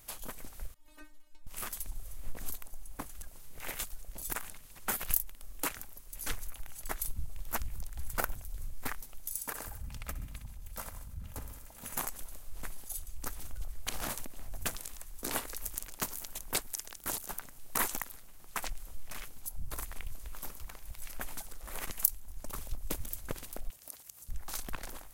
Walking on Rocks 02
This is a brief recording of hiking boots on small to medium loose rocks on a mountain fire road. May be good for a podcast as a background sound effect.
boots, Field-recording, hiking, Walking-on-rocks